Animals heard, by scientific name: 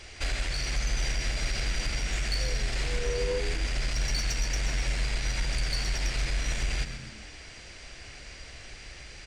Adenomera marmorata